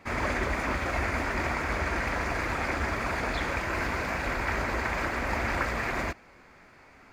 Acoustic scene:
park